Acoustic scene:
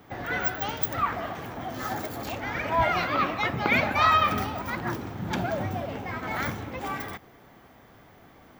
residential area